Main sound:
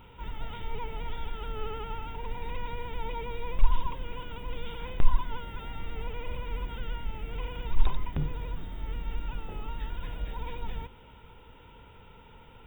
mosquito